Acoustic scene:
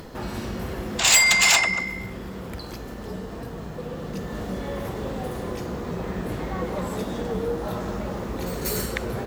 cafe